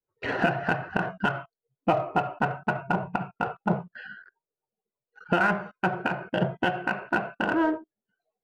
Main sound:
laughter